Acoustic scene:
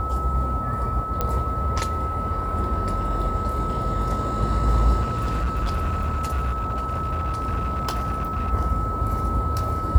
residential area